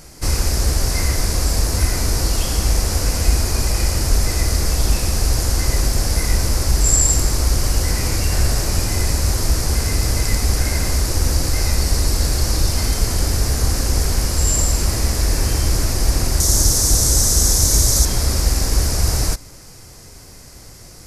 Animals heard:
Brown Creeper, White-breasted Nuthatch